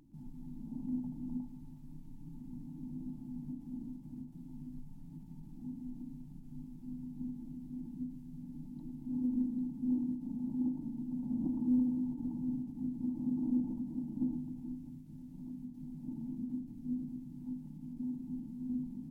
(GF) Resonant wind at the train tracks
Lom Geofón attached to unused train tracks at the Haapsalu railway station. Wind makes the metal resonate.
Recorded on a Tascam DR-100MKiii.